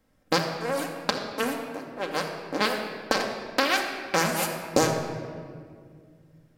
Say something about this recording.
Extremelly Farting
Not real fart
Microphone not been harmed (:
fart, smell, people, smelly, bad